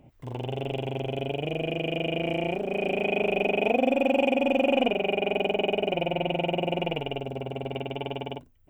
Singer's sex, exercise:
male, arpeggios